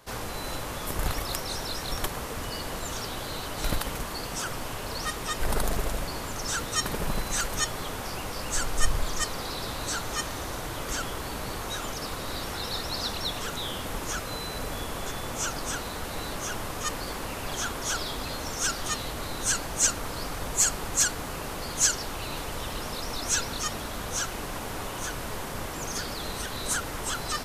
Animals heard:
Dusky Flycatcher, Fox Sparrow, Green-tailed Towhee, MacGillivray's Warbler, Mountain Chickadee, Steller's Jay